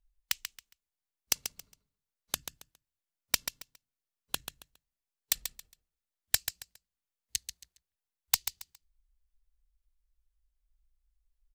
Variations of a bedside lamp switch. My first addition to my Buttons and Switches pack.
button, click, lamp, switch